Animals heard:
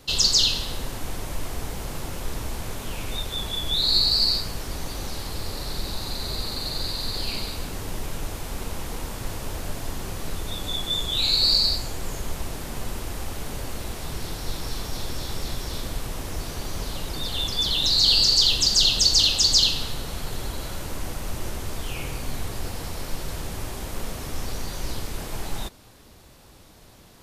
Black-and-white Warbler, Black-throated Blue Warbler, Chestnut-sided Warbler, Ovenbird, Pine Warbler, Veery